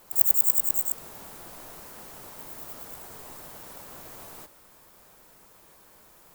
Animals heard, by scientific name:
Omocestus bolivari